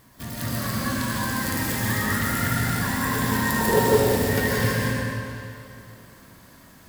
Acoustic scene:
restaurant